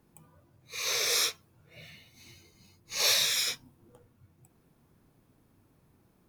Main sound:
sniff